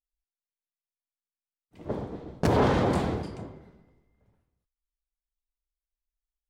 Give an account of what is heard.
thud impact wrestling ring heavy wrestler fall on mat +breath exhale
fall, heavy, impact, mat, ring, thud, wrestler, wrestling